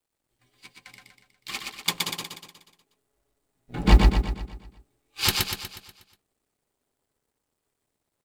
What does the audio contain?
floppy-out
in and out of a normal floppy disk in my old drive
drive, pc